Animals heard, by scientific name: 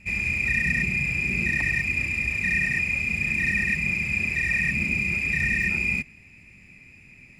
Oecanthus rileyi